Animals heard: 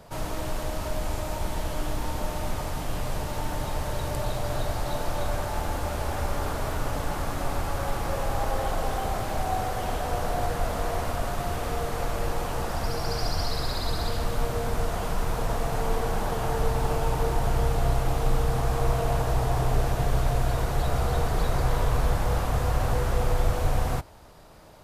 Ovenbird, Pine Warbler